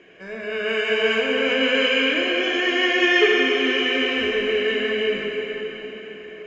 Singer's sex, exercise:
male, arpeggios